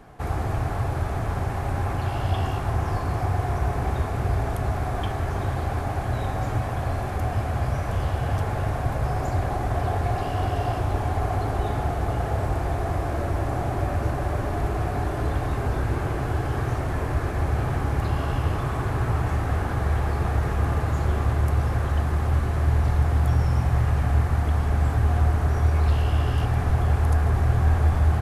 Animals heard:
Red-winged Blackbird